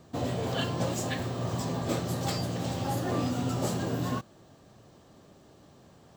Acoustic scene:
restaurant